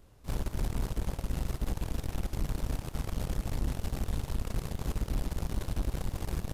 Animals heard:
Hermit Thrush